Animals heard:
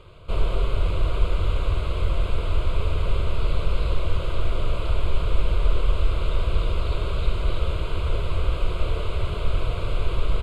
Black-throated Blue Warbler, Ovenbird